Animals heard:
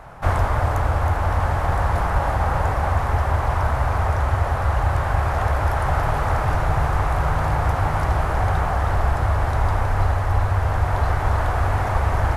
Red-winged Blackbird